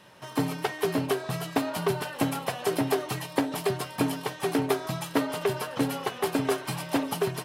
traditional moroccan music
Young guys performing traditional songs on roof-terras in Morocco, in a surf town near the beach
eastern, folk, folklore, improvisation, moroccan, music, performance, traditional